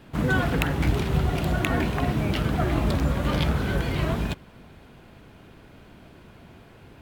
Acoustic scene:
park